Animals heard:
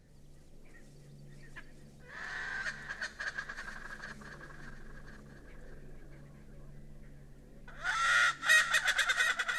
Erckel's Francolin, Hawaii Amakihi